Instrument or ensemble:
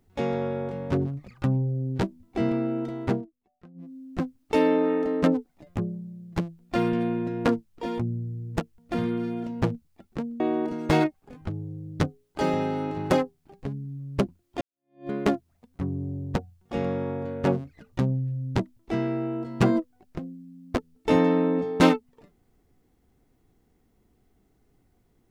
acoustic guitar